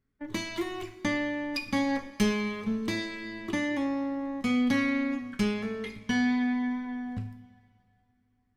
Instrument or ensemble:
acoustic guitar